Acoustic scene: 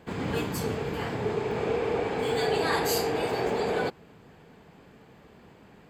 subway